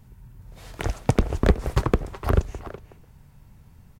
walking footsteps tennis shoes tile floor 5
A man walking on tile floor in tennis shoes. Made with my hands inside shoes in my basement.
floor, footsteps, male, walking